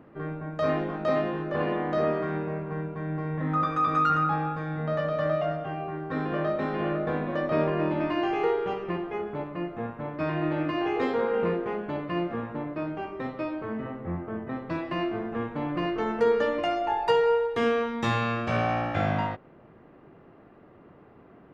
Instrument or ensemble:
solo piano